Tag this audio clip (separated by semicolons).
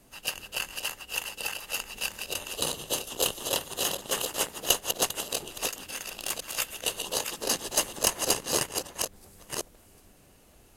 Belgium; Brussels; Jans; Molenbeek; mySound; Sint